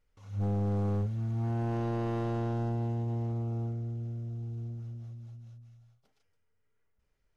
Tenor Sax bb1
The format is ready to use in sampletank but obviously can be imported to other samplers. The collection includes multiple articulations for a realistic performance.
jazz, sampled-instruments, sax, saxophone, tenor-sax, vst, woodwind